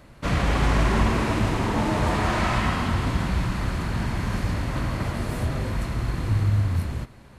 A windy fall night in a sketchy neighborhood. Crickets, and a car goes by booming the bass.
Hear all of my packs here.